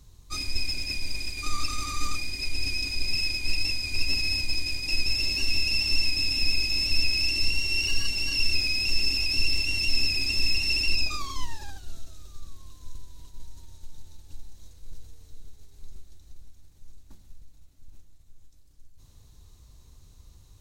I was making sound fx for a comedy sketch and wanted a whistling kettle.I'd just bought one for my own kitchen so here it is!.Coming to the boil, whistling and then quietening down as the gas is switched off.
cooking, kettle, boiling, kitchen